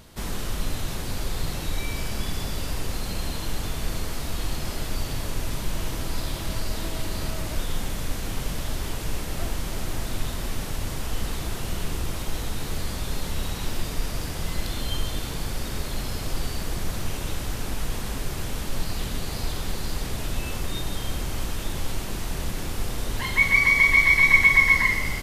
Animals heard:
Common Yellowthroat, Hermit Thrush, Pileated Woodpecker, Red-eyed Vireo, Winter Wren